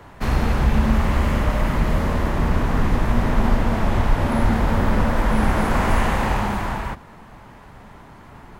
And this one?
Sweeper, and traffic very close
20120116
field-recording, korea, seoul, sweeper, traffic